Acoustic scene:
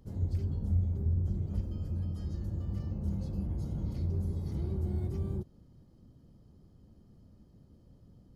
car